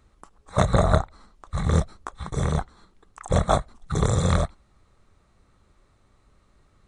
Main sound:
speech